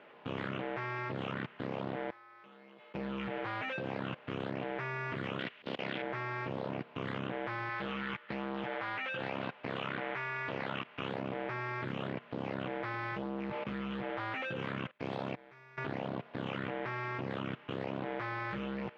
Square hard bass =D distortion here works very well.
weird, bass, distortion, square